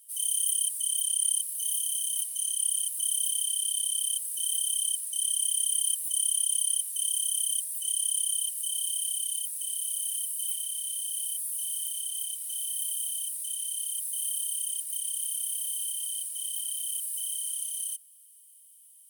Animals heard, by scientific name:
Phaneroptera nana